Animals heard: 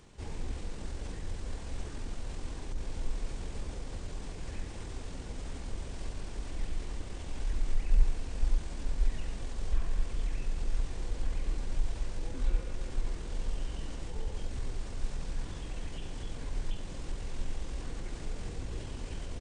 Red-eyed Vireo, Red-winged Blackbird